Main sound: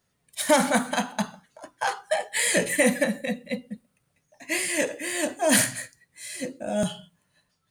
laughter